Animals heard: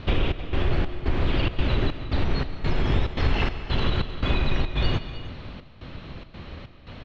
Eastern Wood pewee, Red-eyed Vireo, Winter Wren